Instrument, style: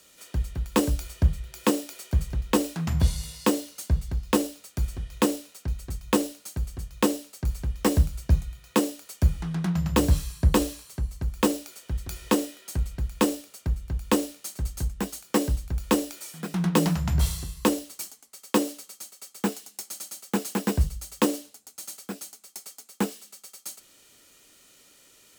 drum kit, rock